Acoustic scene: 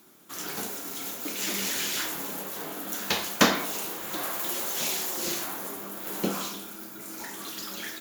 restroom